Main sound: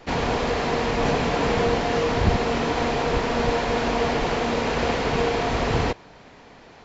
fan